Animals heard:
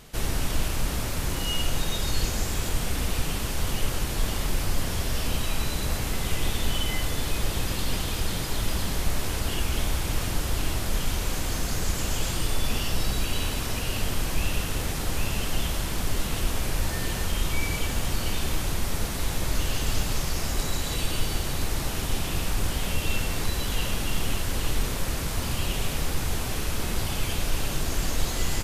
Black-throated Green Warbler, Blackburnian Warbler, Great Crested Flycatcher, Hermit Thrush, Ovenbird, Red-eyed Vireo